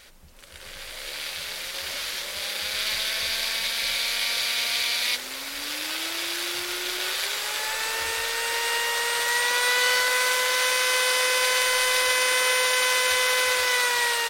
Unfiltered recording of a rotary tool being turned on and revved up and down through its several speeds